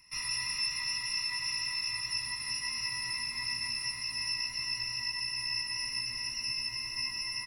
a slab of synthetic ice. or a cold shower...or
cold, drone, soundscape, artificial, pad, ambient